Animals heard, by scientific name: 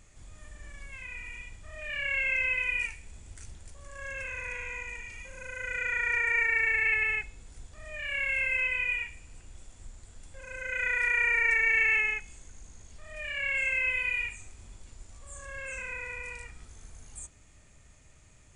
Phyllomedusa sauvagii